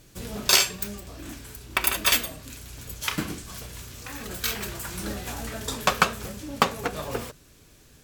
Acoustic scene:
restaurant